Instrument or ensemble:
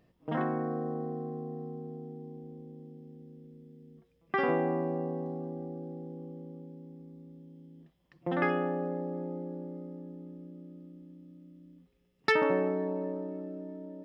electric guitar